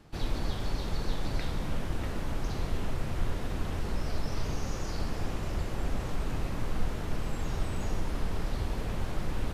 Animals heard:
Blackburnian Warbler, Golden-crowned Kinglet, Least Flycatcher, Northern Parula, Ovenbird